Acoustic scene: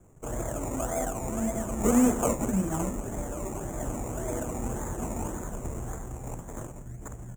elevator